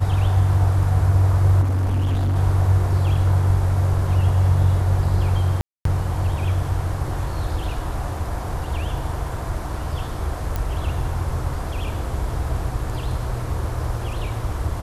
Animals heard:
Red-eyed Vireo